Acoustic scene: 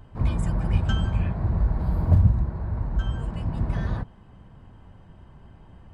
car